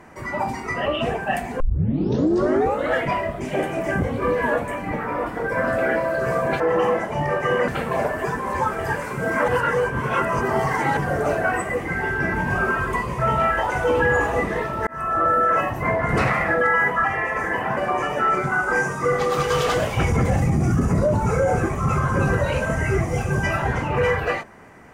Fairground Organ
Music played in an amusement arcade. Player thru loud speakers.